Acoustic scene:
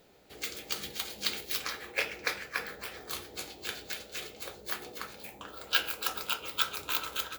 restroom